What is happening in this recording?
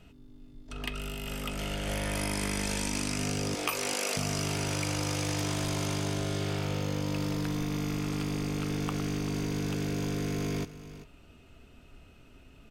Espresso Coffee Machine